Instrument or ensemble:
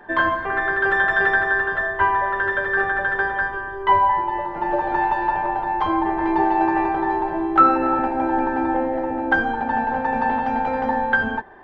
solo piano